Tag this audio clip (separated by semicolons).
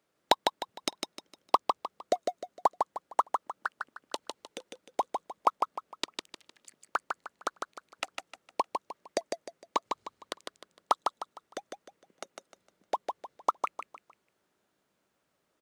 short; button; lips; click; press